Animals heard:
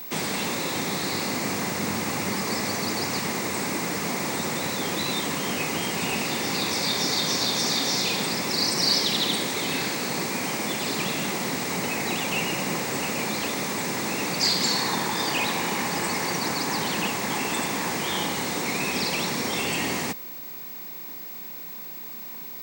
American Robin, Black-throated Blue Warbler, Chestnut-sided Warbler, Mourning Warbler, Ovenbird, Red-eyed Vireo, Rose-breasted Grosbeak, Scarlet Tanager, Veery, Yellow-bellied Sapsucker